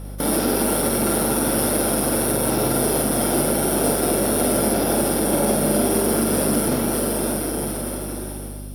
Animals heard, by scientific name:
Neoconocephalus triops